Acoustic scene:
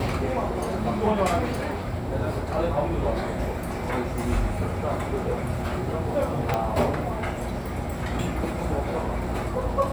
restaurant